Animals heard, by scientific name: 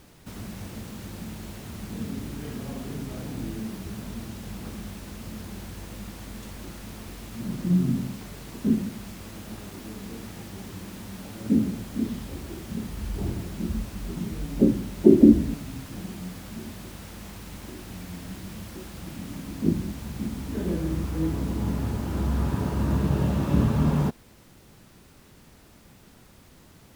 Ctenodecticus ramburi